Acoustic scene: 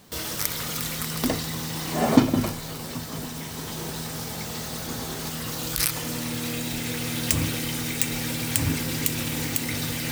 kitchen